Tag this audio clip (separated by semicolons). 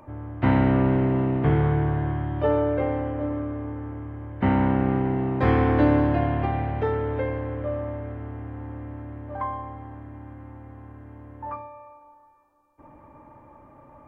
Loop; Piano; Old-school; Intro